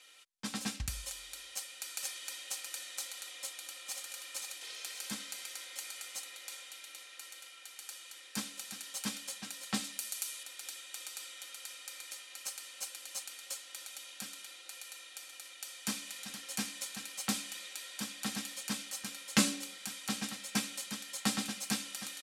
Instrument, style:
drum kit, jazz